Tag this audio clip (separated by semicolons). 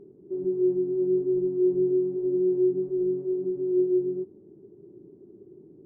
soundscape; drone; pad; experimental; ambient